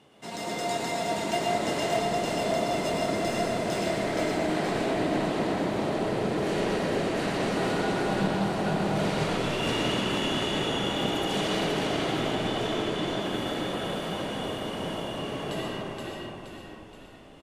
34th St Sound Installation Subway Take 2
Sounds of the art installation in 34th Street subway station as trains go past.
34th, ambience, ambient, art, atmosphere, city, field-recording, installation, new, noise, nyc, soundscape, street, subway, trains, york